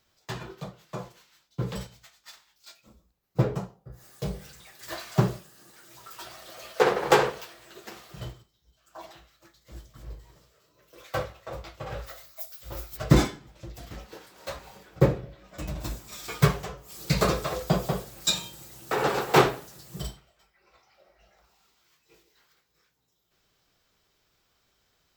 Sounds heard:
cutlery dishes, running water